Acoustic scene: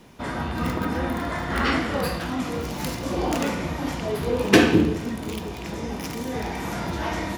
cafe